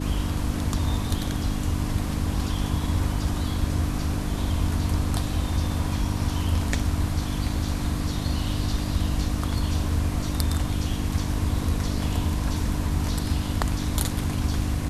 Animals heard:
Black-capped Chickadee, Red-eyed Vireo